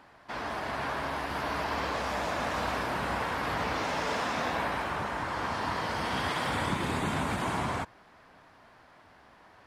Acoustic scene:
street